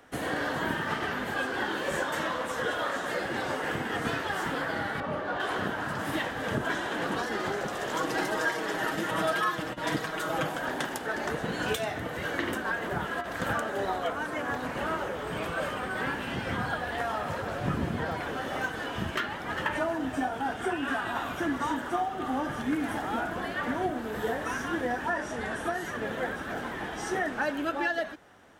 Walk from Nanjing Road East To Peoples Square in Shanghai. Recorded on a Canon D550 camera.